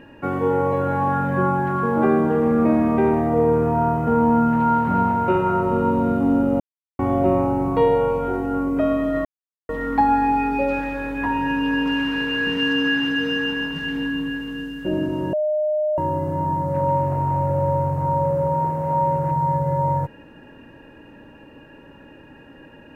Chonology of love
This melody came up to my mind when I was exploring different Pad sounds over piano.
atmosphere, piano, drama, hope, pad, movie, love, music, sad, cinematic, theme, emotional, dramatic, film, romantic